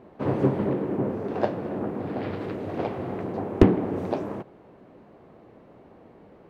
Ilotulitus, raketit / Fireworks, rockets on New Year's Eve around midnight and right after
Ilotulitus uudenvuoden aattona Helsingissä lähiössä keskiyöllä ja sen jälkeen. Ilotulitusrakettien vilkasta pauketta lähellä ja kauempana. Suomi 100 v.
Äänitetty / Rec: Zoom H2, internal mic
Paikka/Place: Suomi / Finland / Helsinki
Aika/Date: 01.01.2017
Celebration, Field-Recording, Finland, Finnish-Broadcasting-Company, Firework, Fireworks, Ilotulitus, Juhla, Juhlinta, New-Year, Pauke, Raketit, Raketti, Soundfx, Suomi, Tehosteet, Uusivuosi, Yle, Yleisradio